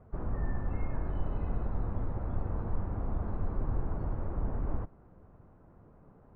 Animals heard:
Hermit Thrush, Winter Wren